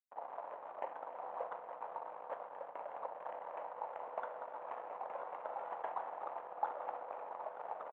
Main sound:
pump